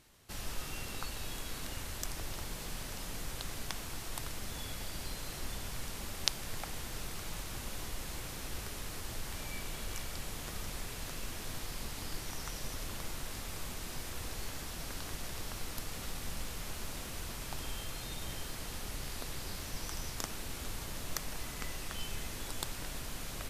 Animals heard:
Black-throated Blue Warbler, Hermit Thrush